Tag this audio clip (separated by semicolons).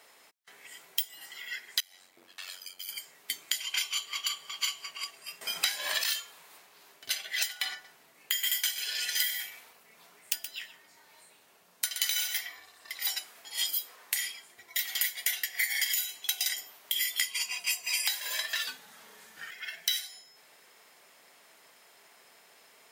Dish; Crashing